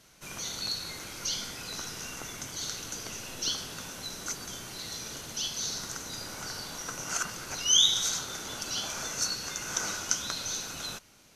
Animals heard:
Apapane, Hawaii Creeper, Iiwi